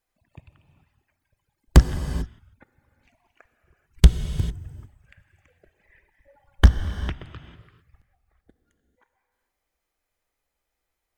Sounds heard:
thump and thud